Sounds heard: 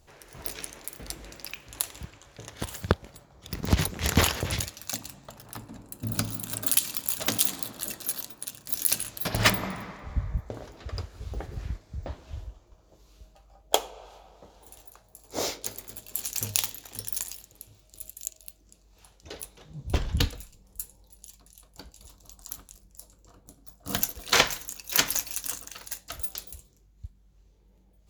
door open close, footsteps, keychain, light switch